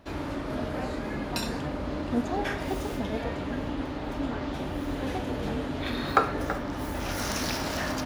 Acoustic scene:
restaurant